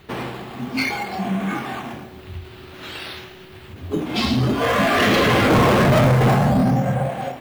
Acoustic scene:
elevator